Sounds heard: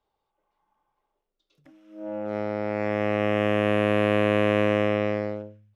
wind instrument and woodwind instrument, musical instrument, music